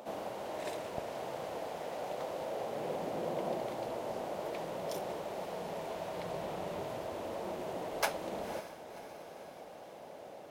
I set my Zoom H1 to record some very dry leaves dancing in the breeze and making a nice rustling sound.
The recording has quite a bit of ambient noise.
Recorded 22-Jul-2016.